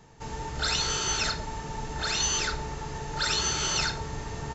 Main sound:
slide rail